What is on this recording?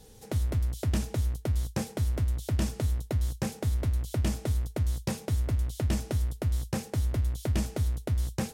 Samsara EKD was used for the kick, sent through EQ and a couple of distortion plugins.
Black Noh Snare was used for the snare, with a resonator and reverb placed on top of it, as well as EQ and compression.
HCX was used for the hihats, with one EQ plugin placed on it.
The master channel got brickwalled (or bricked) using CompressiveCM vst.